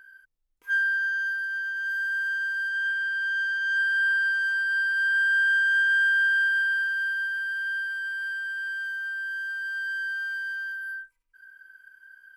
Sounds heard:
wind instrument and woodwind instrument, musical instrument, music